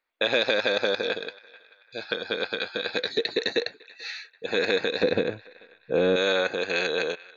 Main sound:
laughter